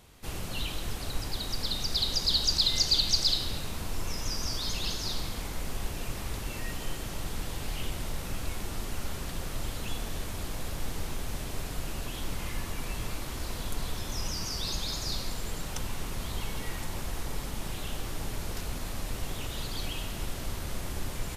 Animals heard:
Chestnut-sided Warbler, Ovenbird, Red-eyed Vireo, Wood Thrush